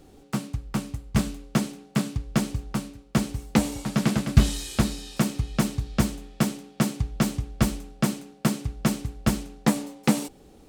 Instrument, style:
drum kit, soul